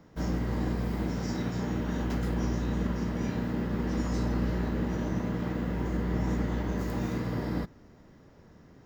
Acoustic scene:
kitchen